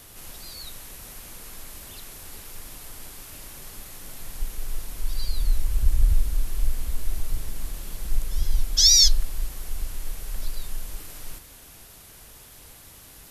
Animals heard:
Hawaii Amakihi